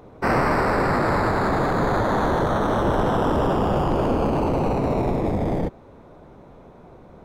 retro video-game 8-bit explosion